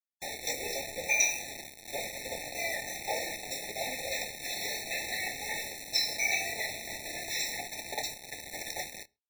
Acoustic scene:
crowded indoor